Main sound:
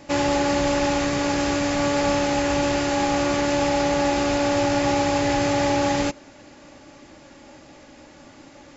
fan